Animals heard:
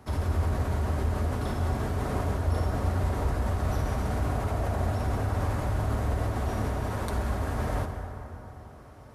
Hairy Woodpecker